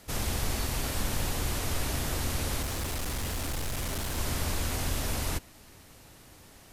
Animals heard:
Black-throated Green Warbler